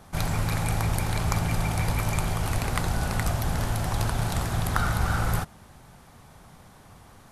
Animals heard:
American Crow, Northern Cardinal